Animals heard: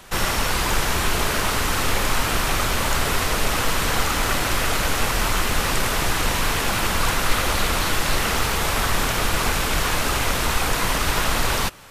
Black-throated Green Warbler, Ovenbird